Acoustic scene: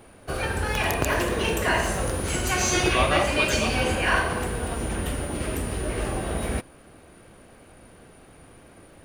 subway station